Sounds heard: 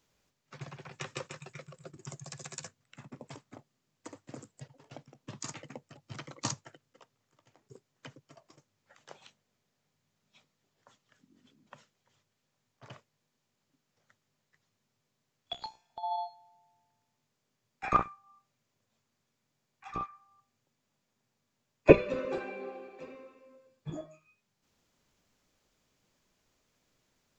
keyboard typing, phone ringing